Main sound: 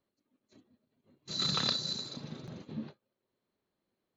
sneeze